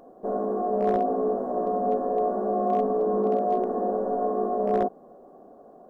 Processed Sitar Tone 2
Created by recording a session of a sitar with various effects applied that greatly changed the character of the instrument.
I took several of the best bits and looped them.
creepy, dark, processed, sitar, soundesign